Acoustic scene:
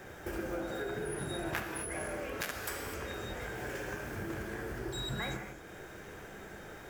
subway station